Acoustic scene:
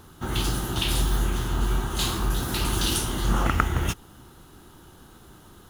restroom